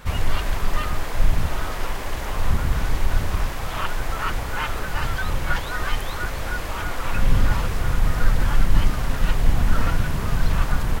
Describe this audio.
river birds 2
Sounds of various birds making all kinds of noise on the river. There is some wind noise in the file, but in parts you can hear the bird calls echoing off the river. You can also hear a fast-flowing river in the background. Recorded with a Marantz PMD-620 digital audio recorder and an Audio-technica PRO-24 mic. Amplification and compression added.